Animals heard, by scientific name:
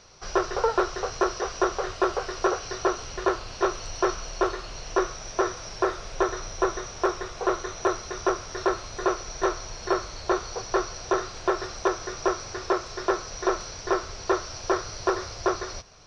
Boana faber